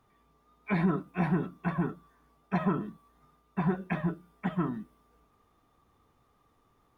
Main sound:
cough